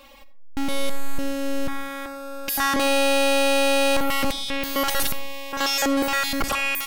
Raw data created in Audacity from an uninstaller!